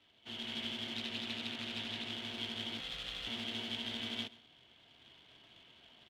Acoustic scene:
kitchen